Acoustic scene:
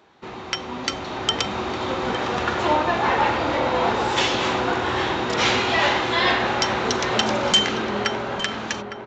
restaurant